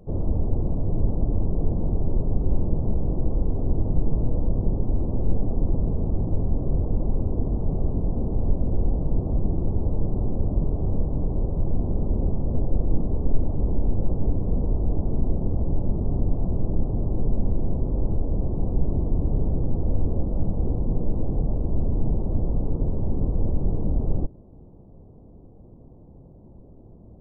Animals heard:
Yellow-bellied Flycatcher